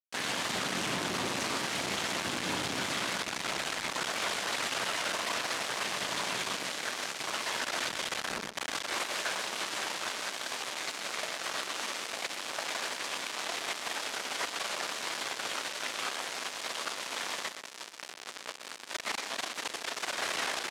light rain & thunder.
Recorded from the inside of house. Water dropping down